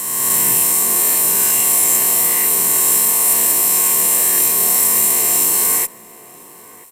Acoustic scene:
restroom